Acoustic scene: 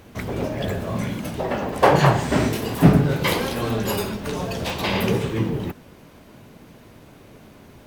crowded indoor